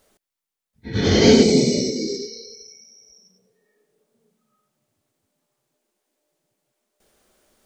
Something big snorting. Made for a werewolf audio drama.